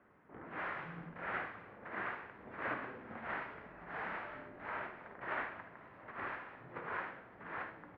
sweeping the shavings
Sweeping chips near the machine with a broom.
chips, factory, industrial, machine, machinery, mechanical, shavings, sweeping